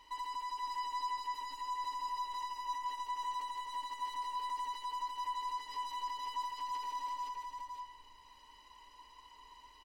violin tremolo B4
tremolo, violin